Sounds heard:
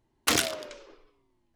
gunshot and gunfire, explosion